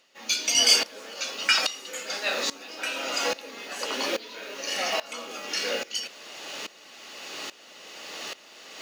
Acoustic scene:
restaurant